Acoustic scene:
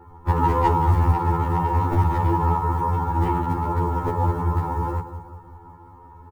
residential area